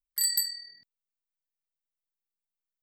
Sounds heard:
bicycle bell, alarm, bicycle, vehicle, bell